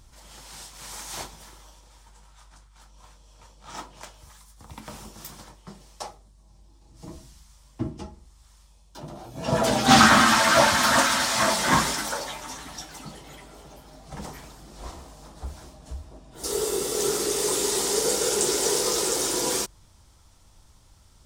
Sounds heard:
footsteps, running water, toilet flushing